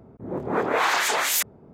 Short sound effects made with Minikorg 700s + Kenton MIDI to CV converter.
Minikorg-700s, Korg, FX